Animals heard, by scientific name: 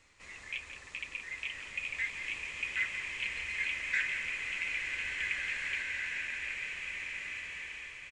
Boana bischoffi, Sphaenorhynchus surdus